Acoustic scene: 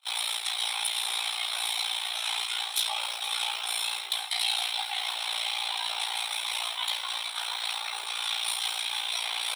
restaurant